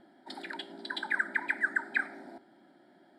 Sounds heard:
bird, wild animals, animal